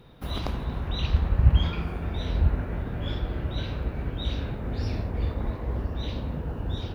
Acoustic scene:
residential area